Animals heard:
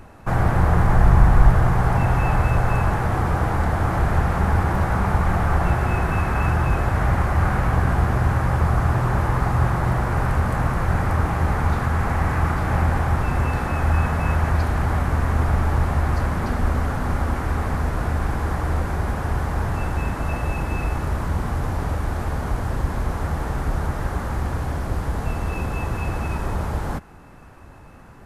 Tufted Titmouse